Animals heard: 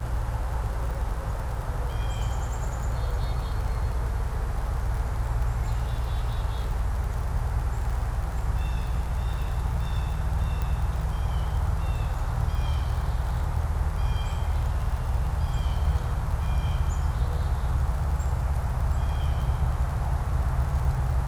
Black-capped Chickadee, Blue Jay